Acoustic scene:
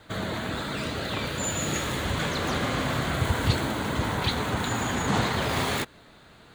residential area